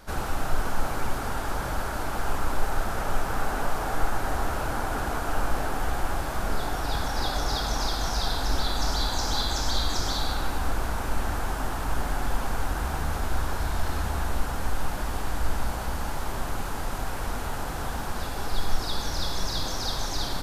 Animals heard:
Ovenbird